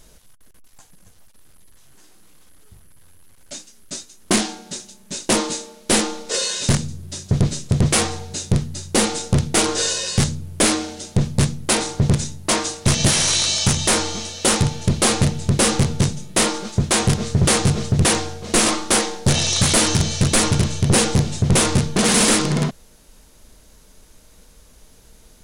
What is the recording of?
Drums recorded a long time ago with I don't know what kind of crap mic.